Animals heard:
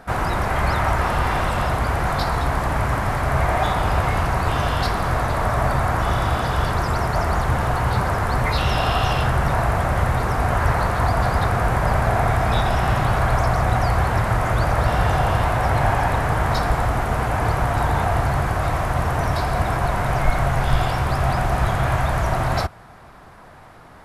American Goldfinch, Red-winged Blackbird